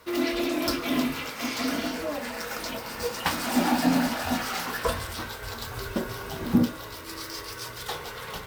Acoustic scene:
restroom